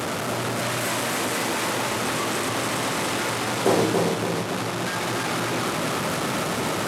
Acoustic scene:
elevator